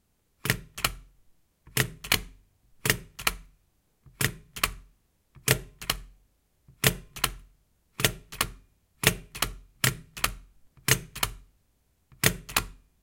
Stapler Sound
Desk, Office, Stapler, Table